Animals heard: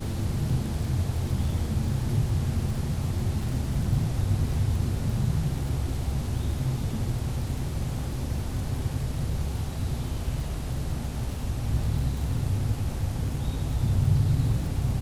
American Goldfinch